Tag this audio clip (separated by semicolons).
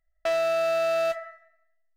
Fire; Noise; Alarm; Attack; War; Fiction; Emergency